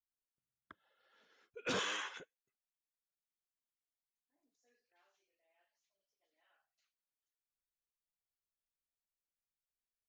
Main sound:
cough